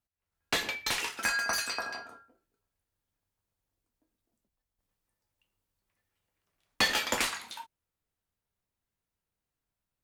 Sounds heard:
shatter, glass